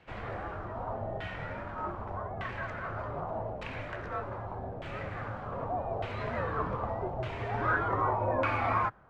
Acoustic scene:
park